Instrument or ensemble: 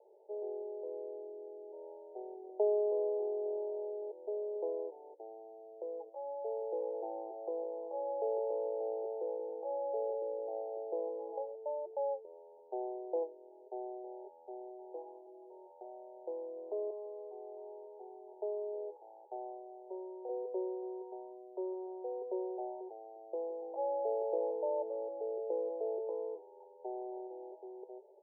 acoustic guitar